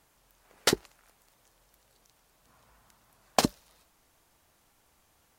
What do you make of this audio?
Knife/sword stab #2
A knife or sword being repeatedly stabbed into something...or someone.
knife, sword, stab, slash